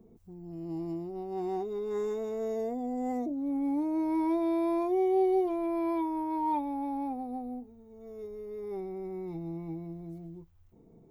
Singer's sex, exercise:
male, scales